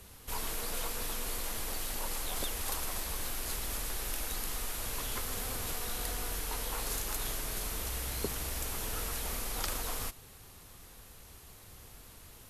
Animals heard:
Eurasian Skylark